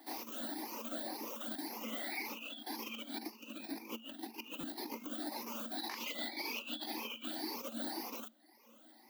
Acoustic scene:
park